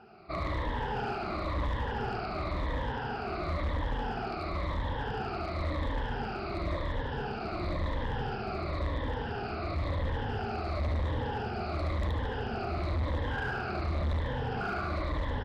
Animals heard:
Red-bellied Woodpecker